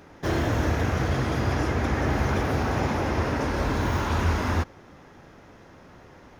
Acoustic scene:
street